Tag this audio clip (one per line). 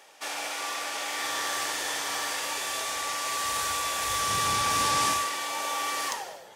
class
sound